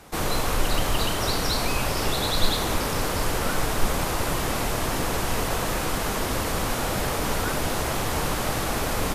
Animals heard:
Fox Sparrow